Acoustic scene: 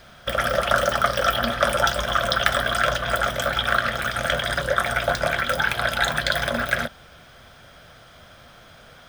kitchen